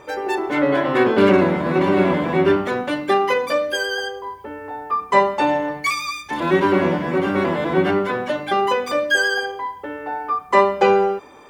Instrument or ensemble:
accompanied violin